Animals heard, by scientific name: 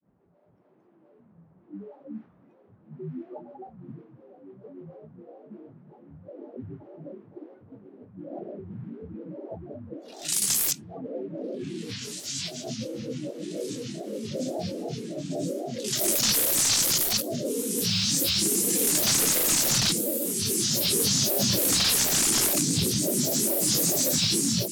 Chorthippus eisentrauti